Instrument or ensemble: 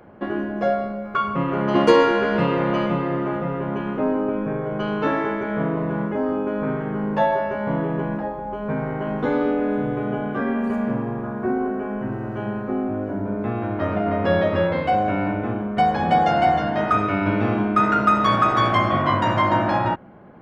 solo piano